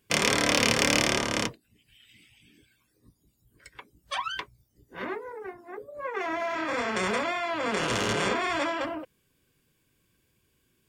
Door-Wooden-Squeak-0010
This is the sound of a common household door squeaking as it is being opened or closed.
This file has been normalized and most of the background noise removed. No other processing has been done.
Squeak, Creak, Door, Groan, Wooden